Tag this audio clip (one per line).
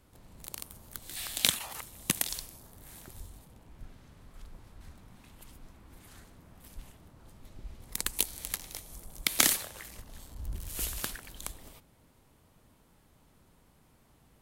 bones
cold
cracking
ice
slush
water